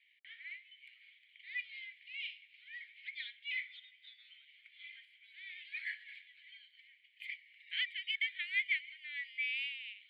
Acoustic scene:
park